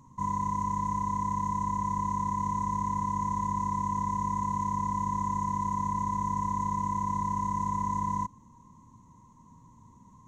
Message 1-3 are captured by NASA, but recently even other countries have registered very strong, but short signals. The receivers are Masers and the frequencies are in the higher GigaHz range. Message4 was from Russia.
masers, mystery, NASA, radio, Space, telescope